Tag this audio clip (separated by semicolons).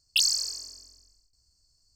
anime; armor; pick; pickup; protection; shield; survival; up